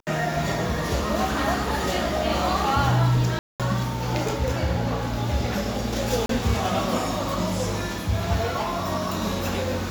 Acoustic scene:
cafe